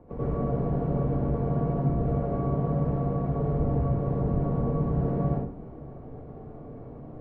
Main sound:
fan